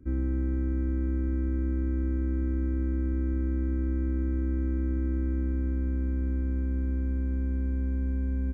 Synth Drone 1
Drone made of mixed up synths created using Reaper DAW for an underscore in a theatrical sound design
electronic, crescendo